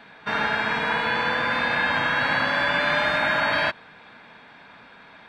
My first attempt to create engine noises. This is more of a sport car engine. Created with the help of Xoxos plugin Virtual Machine.
virtual-machine, noise, rev, engine, xoxos, acceleration